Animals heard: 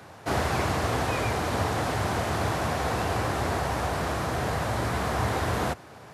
unidentified bird